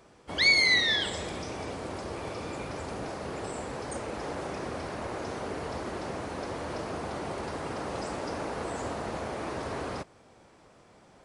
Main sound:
speech